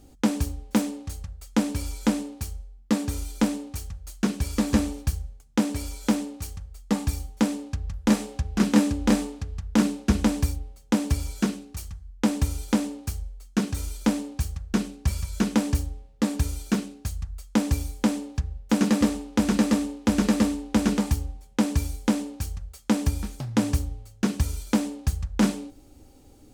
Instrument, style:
drum kit, afrobeat